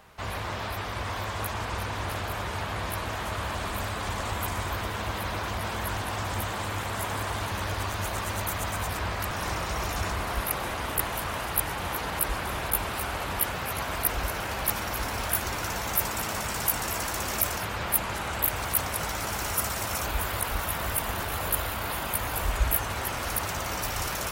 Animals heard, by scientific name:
Pholidoptera griseoaptera